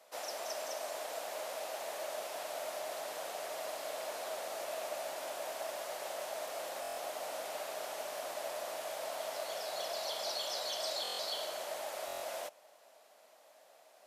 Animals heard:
Blackburnian Warbler, Ovenbird